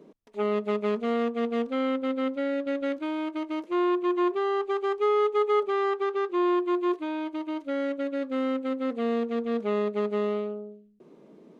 Sax Alto - G# Major
Part of the Good-sounds dataset of monophonic instrumental sounds.
instrument::sax_alto
note::G#
good-sounds-id::6636
mode::major
sax, neumann-U87, GsharpMajor, good-sounds, scale, alto